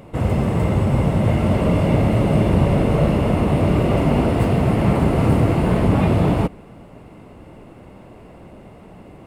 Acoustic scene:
subway